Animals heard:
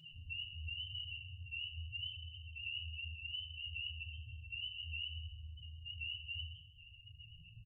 Northern Cardinal